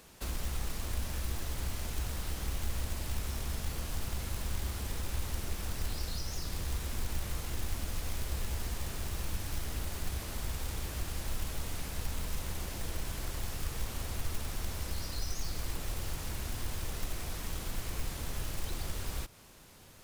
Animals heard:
Magnolia Warbler, Red Crossbill